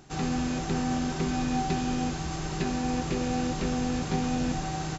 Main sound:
slide rail